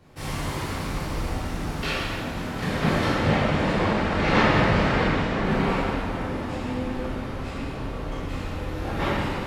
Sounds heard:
hammer, tools